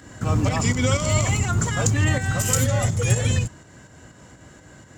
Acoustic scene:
car